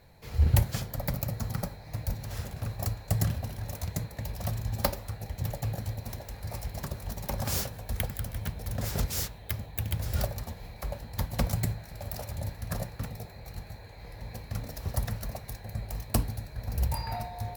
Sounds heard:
bell ringing, keyboard typing